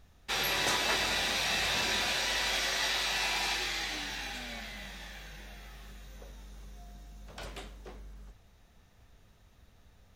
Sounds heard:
vacuum cleaner, window open close